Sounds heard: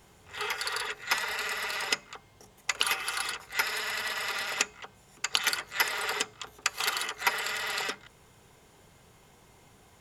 telephone, alarm